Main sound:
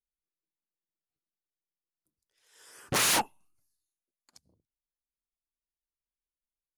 sneeze